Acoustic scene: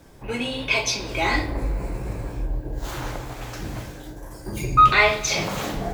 elevator